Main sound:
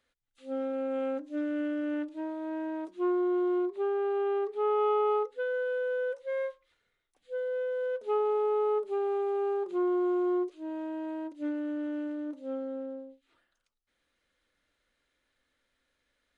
saxophone